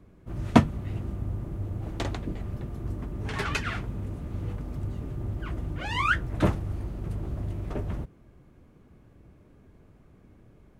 Preparing to leave train f
The sounds inside a train compartment - people moving and speaking, preparing to leave the train, the creaking of the train, a deep hum or rumble from the movement, and the engine. Recorded on the Doncaster to London Kings Cross 07.55 train.